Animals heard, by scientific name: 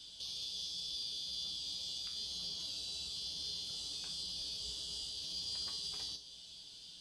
Psaltoda plaga